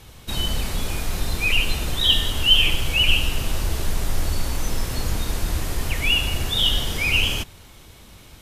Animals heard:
Black-throated Green Warbler, Hermit Thrush, Scarlet Tanager